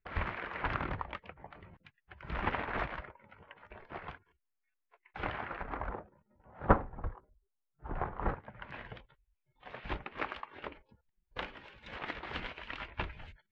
Grabbing and releasing a large sack of potatoes, with a paper rustle sound.
fold, potatoes, rustle, sack